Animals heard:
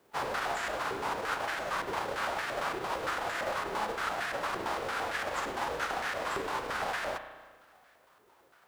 Rufous-capped Warbler